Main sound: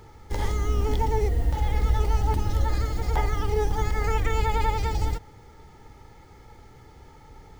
mosquito